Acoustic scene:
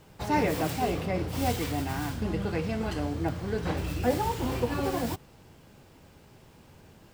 restaurant